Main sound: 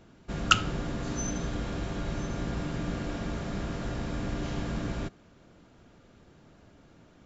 valve